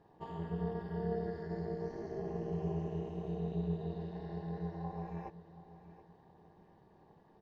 Some creepy ambience, recorded vocal by me, processed.